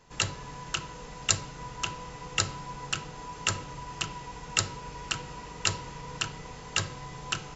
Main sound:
valve